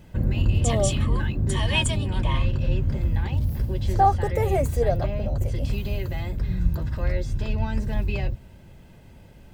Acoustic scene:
car